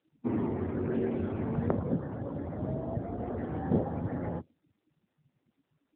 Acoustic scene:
street